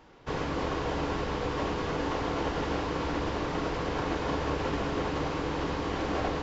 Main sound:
pump